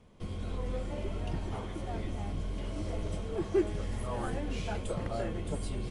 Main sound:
speech